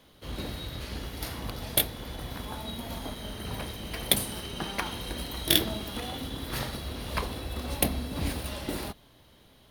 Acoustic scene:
subway station